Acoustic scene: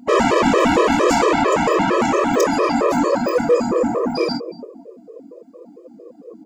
subway station